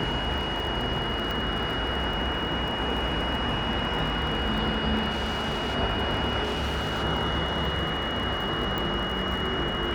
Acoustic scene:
street